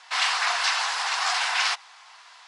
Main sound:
rain